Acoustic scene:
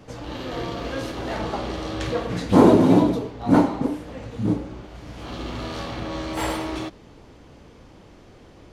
cafe